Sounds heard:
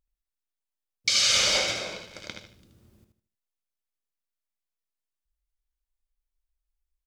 hiss